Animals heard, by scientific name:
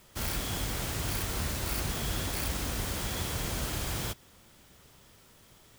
Modestana ebneri